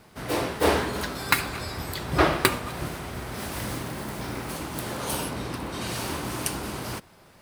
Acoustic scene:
restaurant